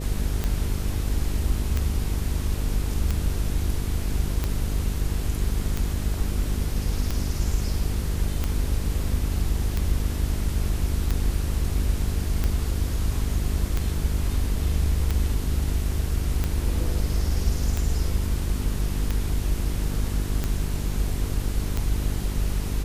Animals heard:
Northern Parula